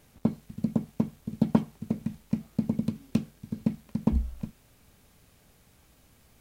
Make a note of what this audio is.
drumming fingers on table
fingers, drumming